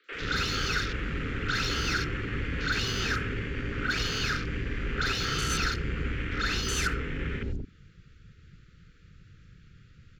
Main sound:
slide rail